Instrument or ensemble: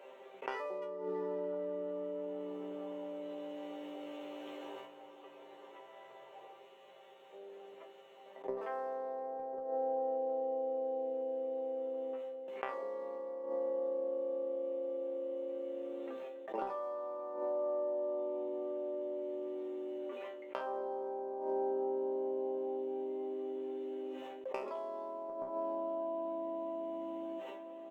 electric guitar